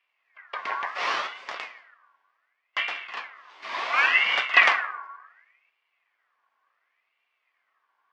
Dryer lint screen
The lint screen being pulled out of my dryer and re-inserted. Slowing it down to half speed makes it sound like heavy machinery coming to a halt.
insert, remove, machine, appliance, clunk